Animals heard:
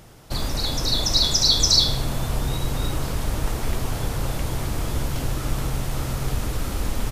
American Crow, Ovenbird, Unknown